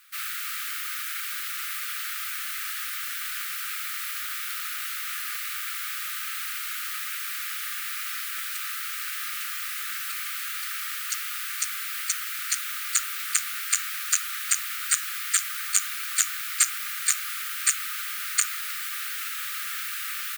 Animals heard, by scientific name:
Eupholidoptera smyrnensis